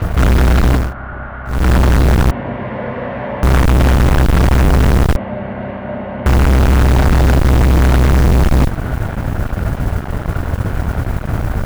INSIDE AN AUTO RICKSHAW IN MUMBAI
this was recorded at Mumbai on the first day I bought my TASCAM DR 05. Its from the inside of a Mumbai auto rickshaw.
AUTORICKSHAW, MUMBAI, MUMBAITRAFFIC, TRAFFIC